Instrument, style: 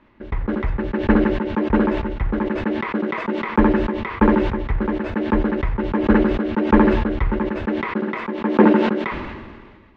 drum kit, latin